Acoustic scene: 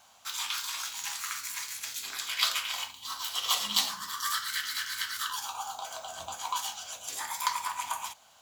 restroom